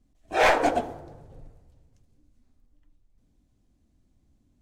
The roar of an alpha gorilla.
Recorded in a zoo in middle Germany.